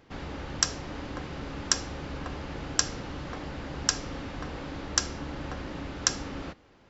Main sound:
valve